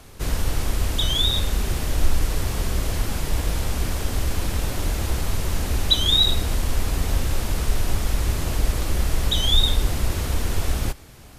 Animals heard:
Yellow-bellied Flycatcher